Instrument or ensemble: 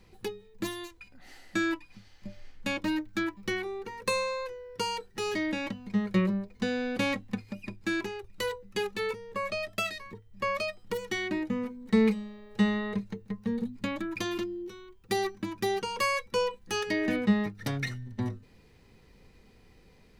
acoustic guitar